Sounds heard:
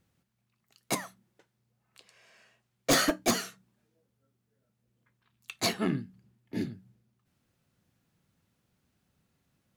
cough, respiratory sounds